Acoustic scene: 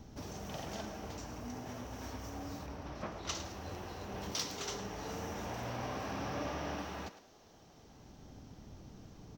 bus